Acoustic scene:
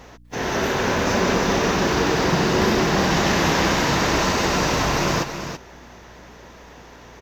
street